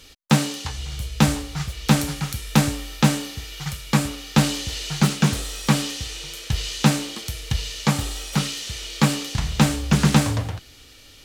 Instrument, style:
drum kit, rock